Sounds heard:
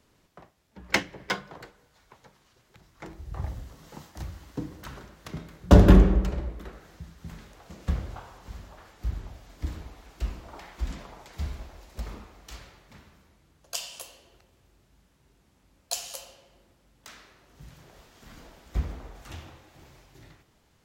door open close, footsteps, light switch